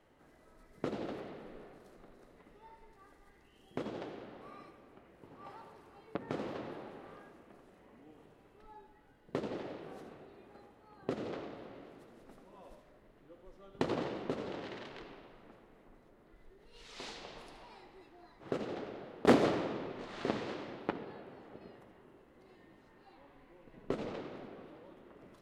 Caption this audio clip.
New Year's Eve 2010 2011
2010, 2011, eve, new, years